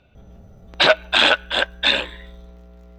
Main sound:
throat clearing